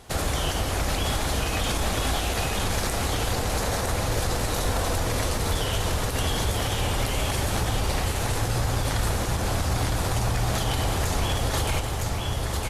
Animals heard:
Scarlet Tanager